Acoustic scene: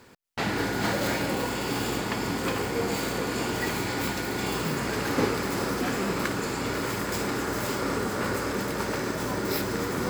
cafe